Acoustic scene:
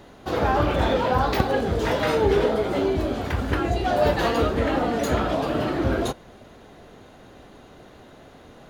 restaurant